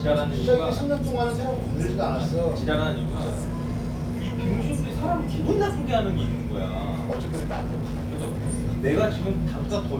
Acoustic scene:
restaurant